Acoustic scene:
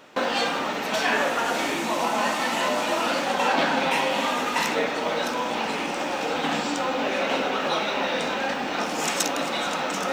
cafe